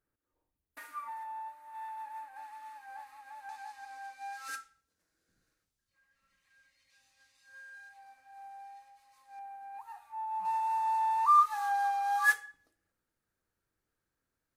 Kaval Play 04
Recording of an improvised play with Macedonian Kaval
Kaval, Macedonian